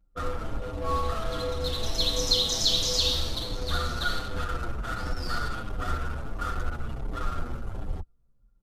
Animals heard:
American Crow, Eastern Wood pewee, Ovenbird